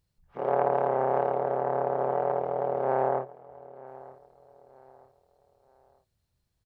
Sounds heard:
brass instrument, musical instrument, music